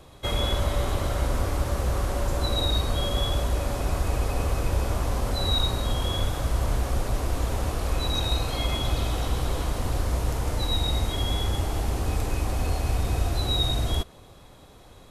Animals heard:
Black-capped Chickadee